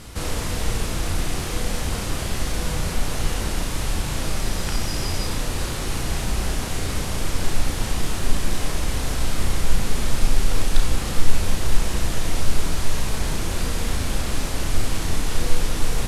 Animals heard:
Mourning Dove, Yellow-rumped Warbler